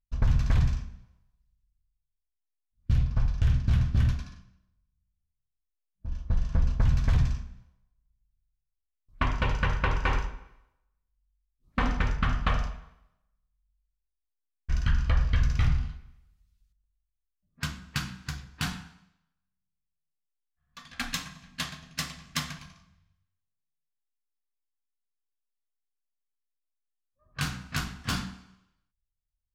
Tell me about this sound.
Sound port - Sound effects
As a knock on the door with your hand as you knock on the door and I play you?
Alien, effects, media, port, Radio, Recording, Sound